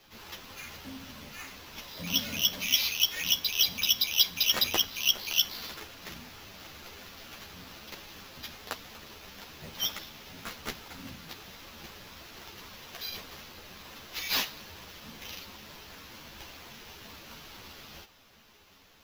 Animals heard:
Fork-tailed Drongo, Gray-backed Camaroptera, White-bellied Go-away-bird, Yellow-breasted Apalis